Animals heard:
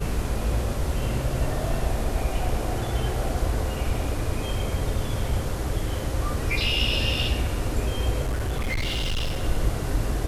Red-winged Blackbird